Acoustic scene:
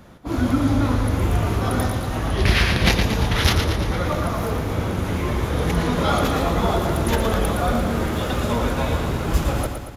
restaurant